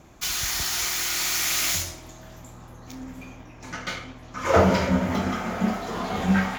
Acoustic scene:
restroom